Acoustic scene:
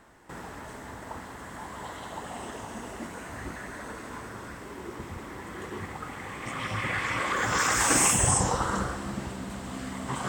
street